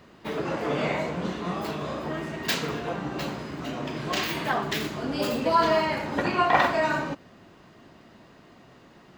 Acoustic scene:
restaurant